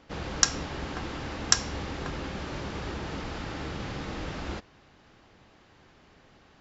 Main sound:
valve